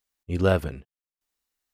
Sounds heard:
speech, human voice